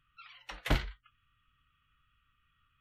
Close Door
Closed my door and amplified it by double and removed the background ambience
used a iphone 6 to record it
Creak, Samuel